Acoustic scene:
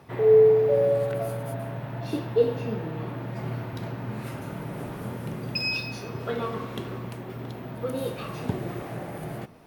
elevator